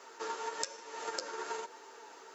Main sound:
valve